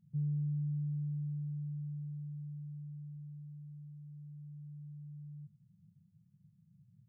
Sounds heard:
bass guitar, guitar, plucked string instrument, musical instrument, music